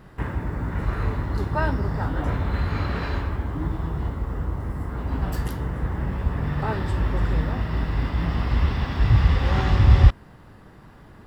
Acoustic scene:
residential area